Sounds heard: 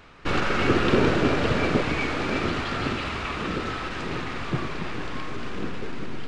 thunder, thunderstorm